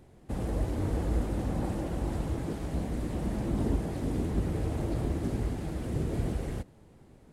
Rain & Thunder
Rain and thunder with some added rumbles to make the thunder more powerful.
storm, weather, thunderstorm